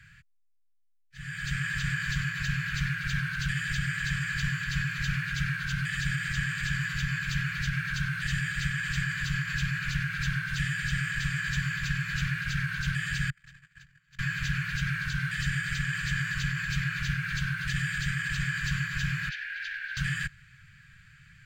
15 inside engine of spaceship
Inside engine of spaceship
scifi, spaceship, engine